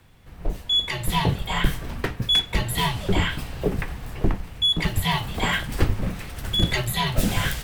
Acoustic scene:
bus